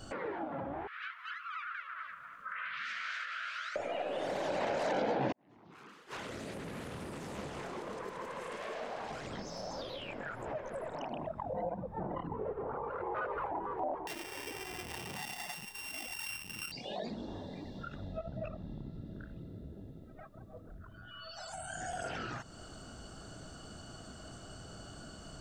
ESERBEZE Granular scape 42
16.This sample is part of the "ESERBEZE Granular scape pack 3" sample pack. 4 minutes of weird granular space ambiance. Space invaders.